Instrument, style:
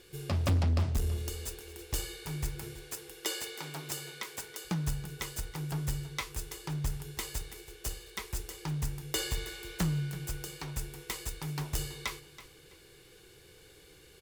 drum kit, afrocuban